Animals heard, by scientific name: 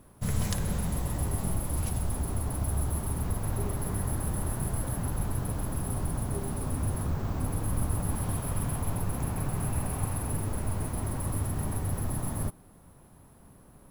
Tettigonia viridissima